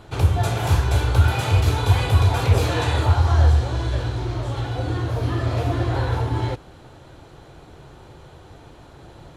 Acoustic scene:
cafe